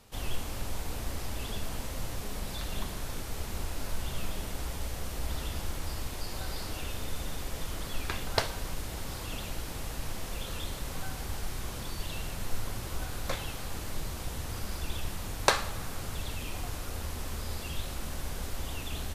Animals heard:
Red-eyed Vireo, Song Sparrow